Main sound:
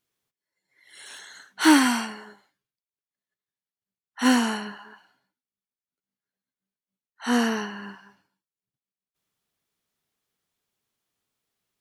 sigh